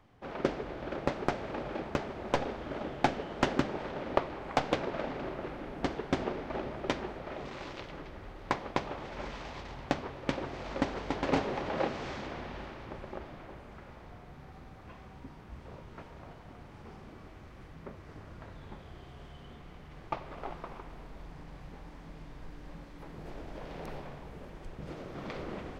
January 25, 2009
Chinese Lunar New Year's Eve, Dali Street, Wanhua District, Taipei.
Garbage truck playing Beethoven's "Für Elise" summons neighbors for the last trash pick up before the holiday. Folks in a nearby park set off impressive explosions. Raw.